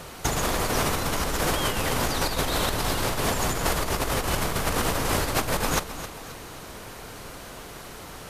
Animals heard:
Mountain Chickadee, Red-breasted Nuthatch